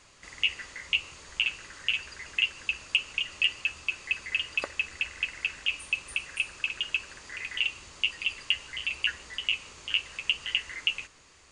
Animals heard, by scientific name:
Boana bischoffi, Sphaenorhynchus surdus